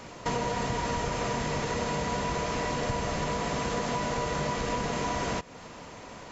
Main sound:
fan